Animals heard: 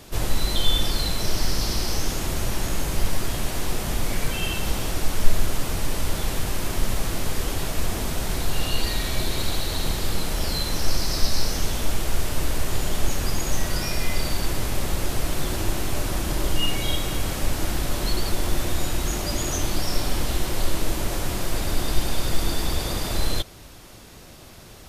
Black-throated Blue Warbler, Brown Creeper, Dark-eyed Junco, Eastern Wood pewee, Pine Warbler, Wood Thrush